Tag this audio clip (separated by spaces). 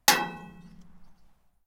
hitting percussive